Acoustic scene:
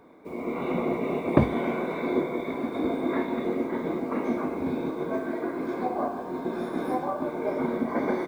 subway